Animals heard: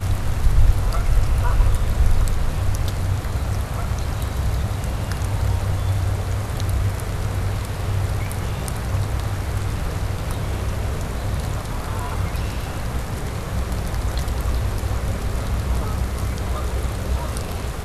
Canada Goose, Red-winged Blackbird